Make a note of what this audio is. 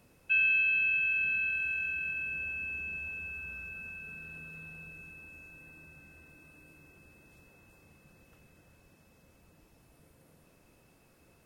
Twice beats of a bell.
See also in the package
Mic: Blue Yeti Pro
ship-bell, ring, bell